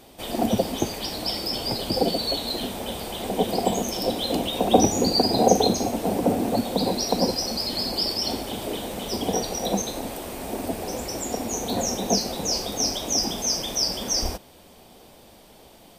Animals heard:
Brown Woodland-Warbler